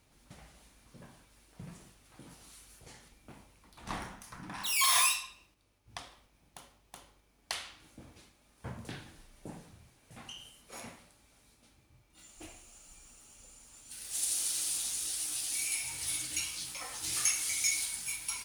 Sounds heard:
cutlery dishes, footsteps, running water, window open close